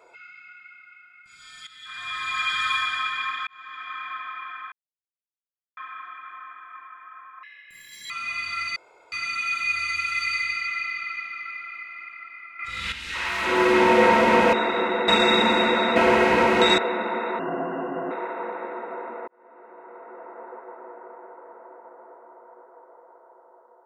Ghostly Transition 2
A ghostly transition created with modal sound synthesis.
Recorded with Sony Sound Forge 10.
ghost, evil, paranormal, devil, drama, sinister